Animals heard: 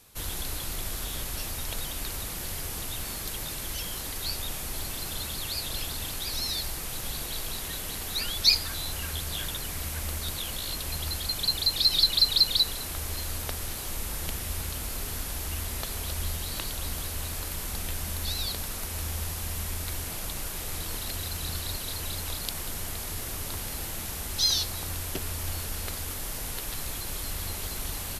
Erckel's Francolin, Eurasian Skylark, Hawaii Amakihi